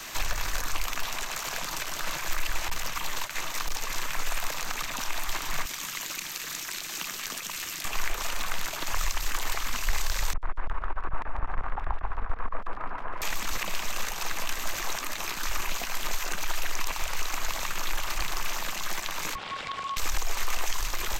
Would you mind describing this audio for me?
water stream
Water falling from a little fountain into a pond.